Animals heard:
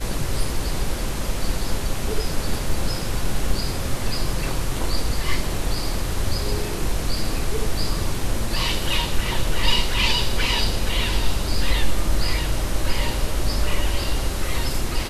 Andean Motmot, Bronze-winged Parrot